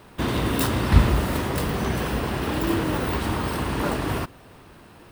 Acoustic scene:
residential area